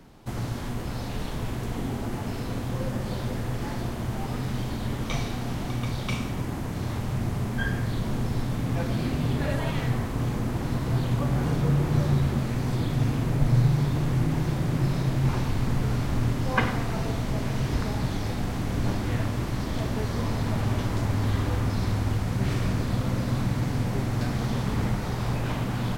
backyard day light people activity distant traffic Verdun, Montreal, Canada
Canada, backyard, people